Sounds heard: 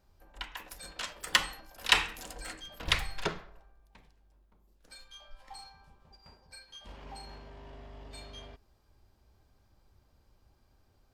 coffee machine, door open close, phone ringing